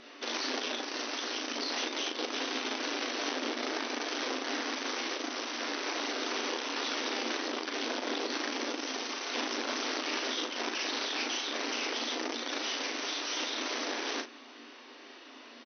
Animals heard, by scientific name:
Chrysochraon dispar